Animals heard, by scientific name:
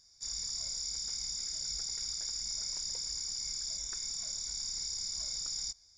Physalaemus cuvieri